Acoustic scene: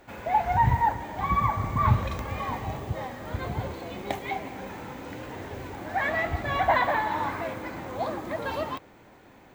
residential area